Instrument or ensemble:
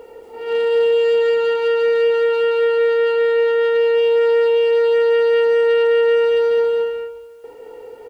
viola